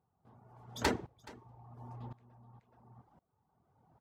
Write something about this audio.
opening a dryer